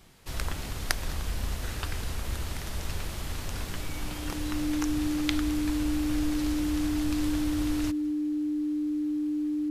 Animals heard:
Hermit Thrush